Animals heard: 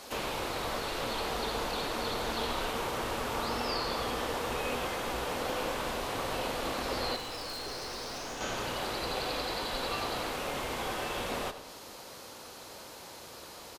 Black-throated Blue Warbler, Eastern Wood pewee, Hermit Thrush, Ovenbird, Pine Warbler